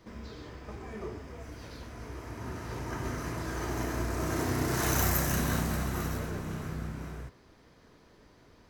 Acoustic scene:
residential area